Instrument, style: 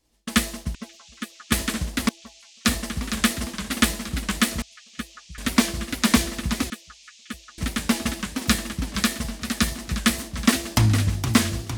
drum kit, neworleans